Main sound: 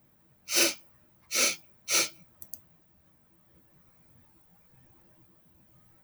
sniff